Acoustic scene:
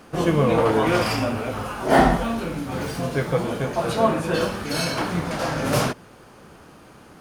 restaurant